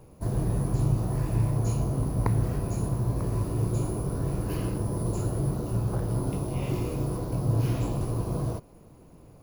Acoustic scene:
elevator